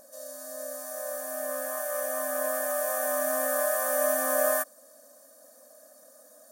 Luminize Moody fade in and out
drum and bass FX atmosphere dnb 170 BPM key C
170, atmosphere, bass, BPM, C, dnb, drum, FX, key